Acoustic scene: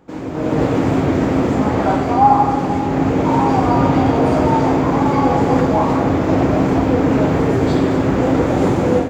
subway station